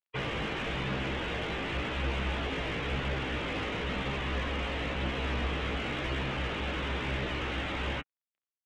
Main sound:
fan